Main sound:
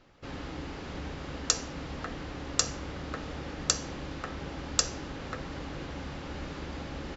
valve